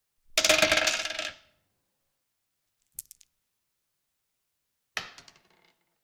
Various sounds of screws.
Recorded with Oktava-102 microphone and Behringer UB1202 mixer.
screw, metal